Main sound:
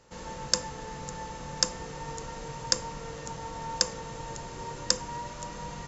valve